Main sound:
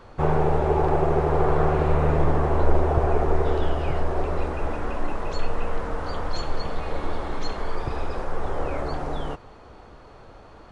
car